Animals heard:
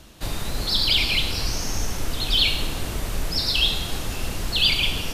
Black-throated Green Warbler, Eastern Wood pewee, Red-eyed Vireo